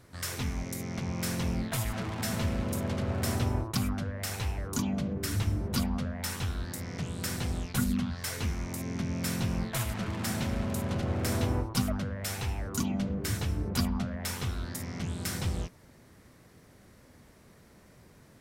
Strange Theme
Theme for some video material, ending credits etc...?
rhythmic, theme